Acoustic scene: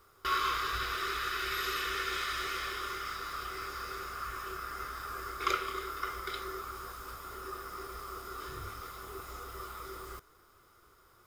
residential area